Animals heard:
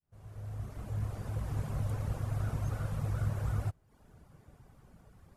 American Crow